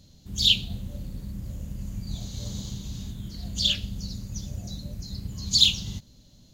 One loud bird in forest
birds forest spring bird nature field-recording birdsong
Nature, Forest